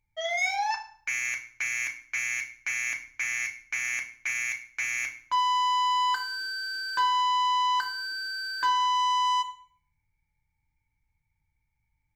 This is a recording of one of those annoying multi-toned car alarms.